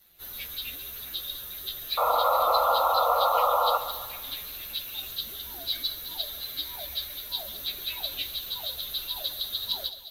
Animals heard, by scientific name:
Leptodactylus latrans, Physalaemus cuvieri, Sphaenorhynchus surdus